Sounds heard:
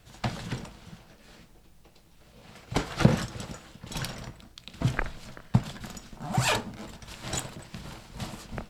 zipper (clothing), domestic sounds and home sounds